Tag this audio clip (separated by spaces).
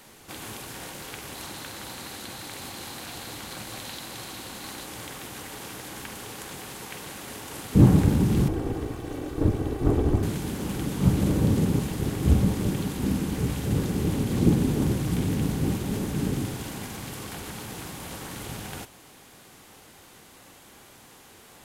rain strike thunder thunder-storm wind